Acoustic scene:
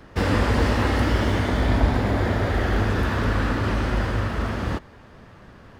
street